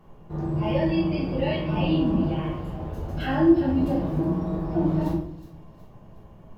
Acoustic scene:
bus